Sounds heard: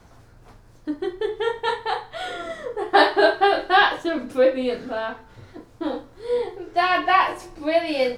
laughter, human voice